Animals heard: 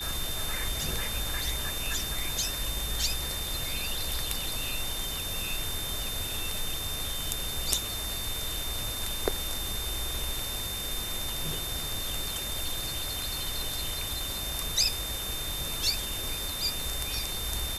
Erckel's Francolin, Hawaii Amakihi, House Finch, Red-billed Leiothrix